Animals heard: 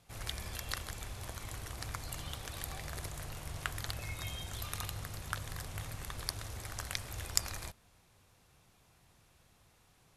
Blue Jay, Blue-headed Vireo, Wood Thrush